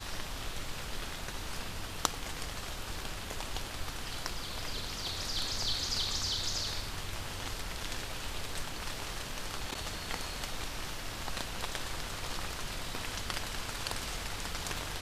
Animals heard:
Black-throated Green Warbler, Ovenbird